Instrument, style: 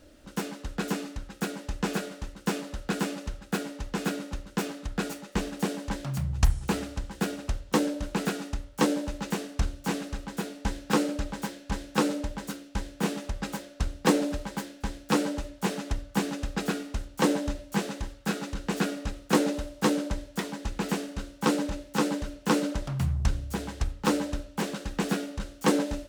drum kit, country